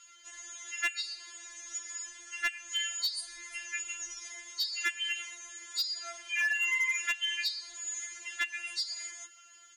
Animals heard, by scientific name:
Dendropsophus nanus, Leptodactylus podicipinus, Physalaemus albonotatus